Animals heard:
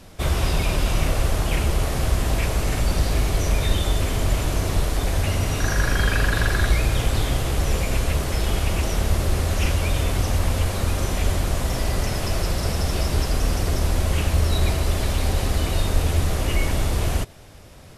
Eastern Kingbird, Gray Catbird, unidentified bird